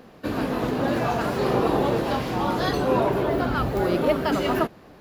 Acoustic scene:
restaurant